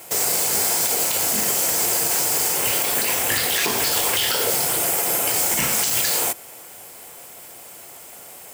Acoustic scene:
restroom